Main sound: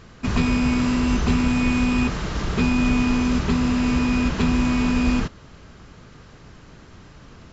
slide rail